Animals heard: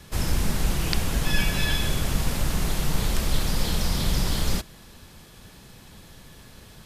Blue Jay, Ovenbird, Unknown Mammal